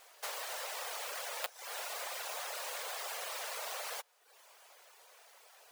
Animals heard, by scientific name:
Poecilimon zwicki